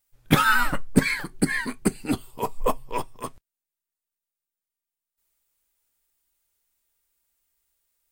Japanese stereotype coughs and laughs
Me portraying a Japanese man coughing and laughing after taking a good lungful of 'smoke'
bong, cough, Japanese, laugh, hookah, smoke